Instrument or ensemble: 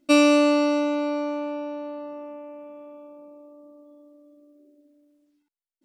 harpsichord